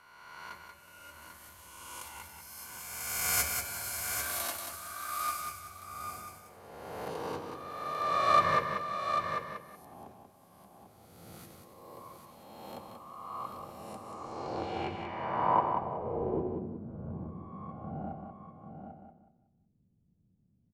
Ascending to the second floor in my grandmother's barn. Assortment of thumps and squeaks, including a horribly loud, squeaky pulley and a pedal-operated flywheel thing, and some good footsteps going up and down a wooden staircase.